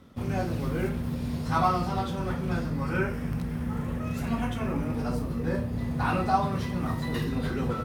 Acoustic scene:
crowded indoor